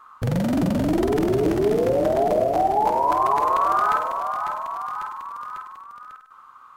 Alternate sine wave created and processed with Sampled freeware and then mastered in CoolEdit96. Mono sample stage nine. This is an extremely controversial sound. I cannot comment on it at this time.